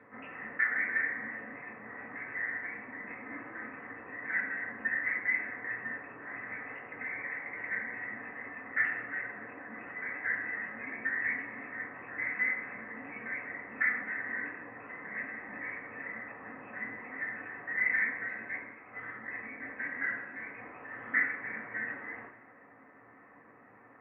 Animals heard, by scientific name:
Boana bischoffi, Leptodactylus latrans, Scinax perereca, Sphaenorhynchus surdus